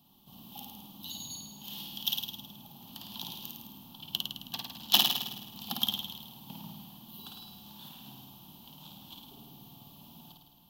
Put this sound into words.
MySounds GWAEtoy Doorunlocking
field, recording